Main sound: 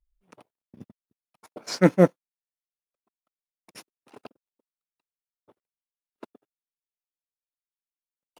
laughter